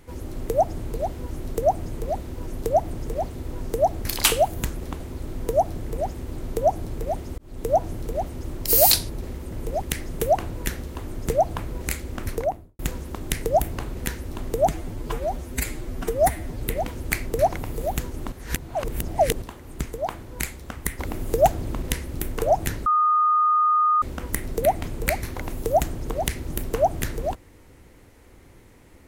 SonicPostcard WB Felix
Here's the SonicPostcard from Felix, all sounds recorded and composition made by Felix from Wispelbergschool Ghent Belgium
belgium, cityrings, ghetn, sonicpostcards, wispelberg